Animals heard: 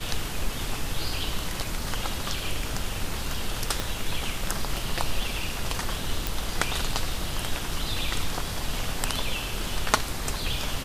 Red-eyed Vireo